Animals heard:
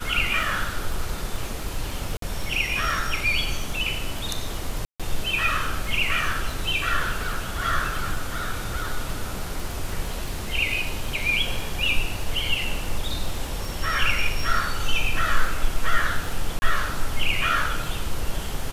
American Crow, American Robin, Black-throated Green Warbler